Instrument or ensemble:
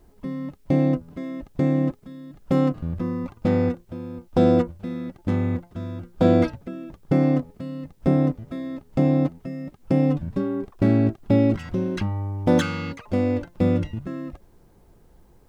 acoustic guitar